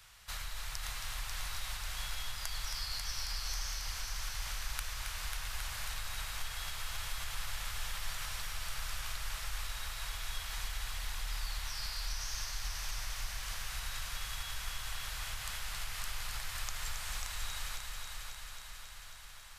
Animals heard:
Black-capped Chickadee, Black-throated Blue Warbler, Black-throated Green Warbler, Blackburnian Warbler, Winter Wren